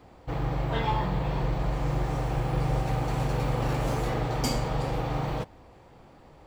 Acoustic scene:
elevator